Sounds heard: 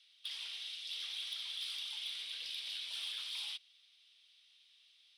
running water